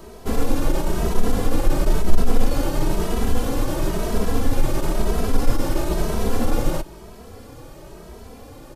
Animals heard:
Black-throated Green Warbler, Red-breasted Nuthatch